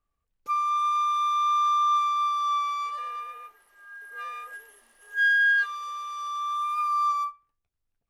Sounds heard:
wind instrument and woodwind instrument, musical instrument, music